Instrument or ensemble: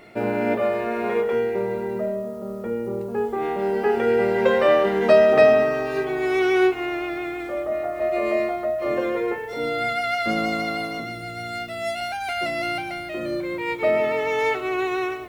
accompanied violin